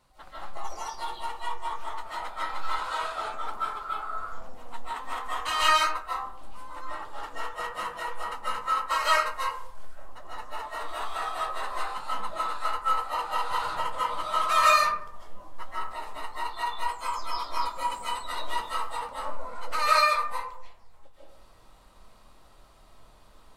Chicken close
Stereo field recording inside a chicken house. Some got very close. Excited clucking, some rooster crowing.
Recorded with Tascam DR 40
field-recording, picking, chicken, rooster, farm, chickens, hens, clucking, close, ambience, atmosphere